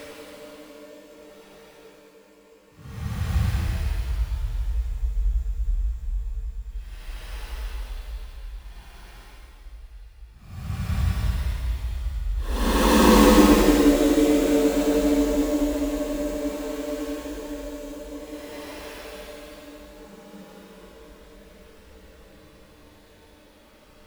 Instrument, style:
drum kit, rock